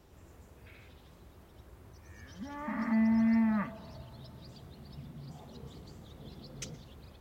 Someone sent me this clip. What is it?
Maalaistalon piha, lehmät, linnut / Farmhouse yard in august, cows, birds
Kesä, maalaistalon piha elokuussa, lehmät ammuvat kauempana, pikkulintuja. Etäistä vaimeaa likennettä.
Paikka/Place: Suomi / Finland / Vihti / Haapakylä
Aika/Date: 17.08.1987
Tehosteet, Maatalous, Agriculture, Field-Recording, Suomi, Soundfx, Cattle, Karja, Summer, Countryside, Yleisradio, Finnish-Broadcasting-Company, Maaseutu, Country, Finland, Yle, Domestic-Animals